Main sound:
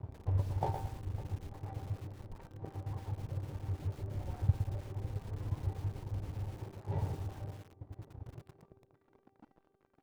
mosquito